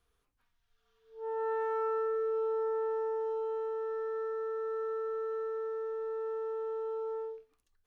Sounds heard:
wind instrument and woodwind instrument, musical instrument, music